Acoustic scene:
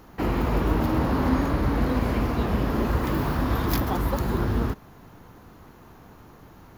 residential area